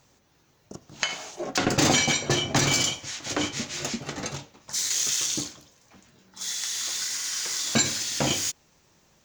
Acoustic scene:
kitchen